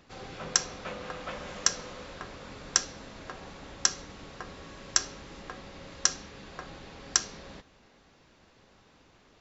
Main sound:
valve